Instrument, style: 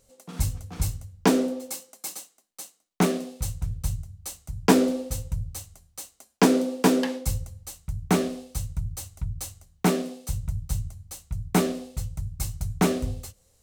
drum kit, hiphop